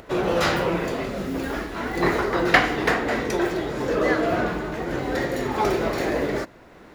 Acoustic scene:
crowded indoor